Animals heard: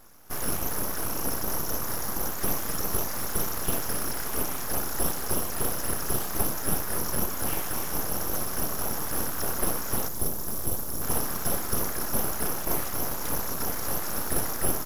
Black-capped Becard, Collared Trogon, Dusky-capped Greenlet, Hauxwell's Thrush, Pygmy Antwren, Yellow-margined Flycatcher, unidentified bird